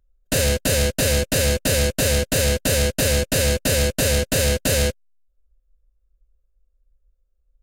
xKicks - Bypass thy Heart
Im sorry I haven’t been uploading lately… I really can’t give a reason as to why i haven’t been uploading any of the teaser kicks lately, nor have i given any download links for the actual xKicks volumes 1 or 2…
Ive actually finished xKicks volumes 1 - 6, each containing at least 250 unique Distorted, Hardstyle, Gabber, Obscure, Noisy, Nasty kicks, and I’m about to finish xKicks 7 real soon here.
Here are various teasers from xKicks 1 - 6
Do you enjoy hearing incredible hard dance kicks? Introducing the latest instalment of the xKicks Series! xKicks Edition 2 brings you 250 new, unique hard dance kicks that will keep you wanting more. Tweak them out with EQs, add effects to them, trim them to your liking, share your tweaked xKicks sounds.
xKicks is back with an all-new package featuring 250 Brand new, Unique Hard Dance kicks. xKicks Edition 3 features kicks suitable for Gabber, Hardstyle, Jumpstyle and any other harsh, raw sound.
Add EQ, Trim them, Add Effects, Change their Pitch.